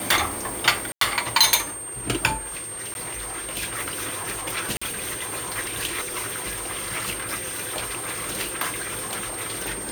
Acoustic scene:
kitchen